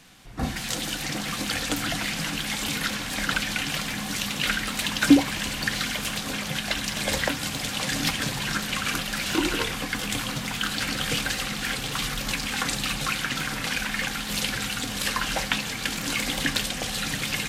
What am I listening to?
Wash hands
People wash the hands at the faucet.
Faucet, Hands, Wash